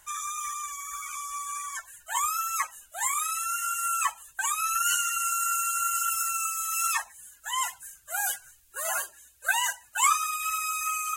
scream woman
fear, shriek, yell, pain, schrill, scream, woman